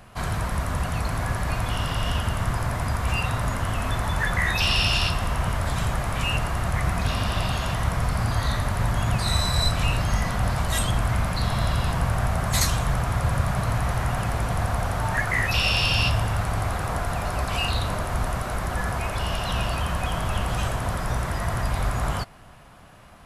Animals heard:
Baltimore Oriole, Common Grackle, Red-winged Blackbird, Song Sparrow